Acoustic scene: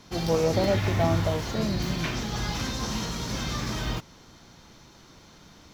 restaurant